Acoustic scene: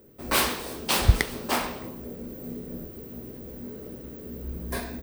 elevator